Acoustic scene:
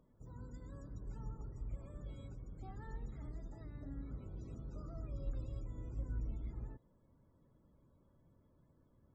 car